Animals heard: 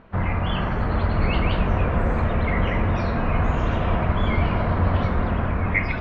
Gray Catbird, Red-winged Blackbird